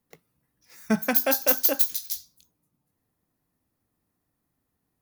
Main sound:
laughter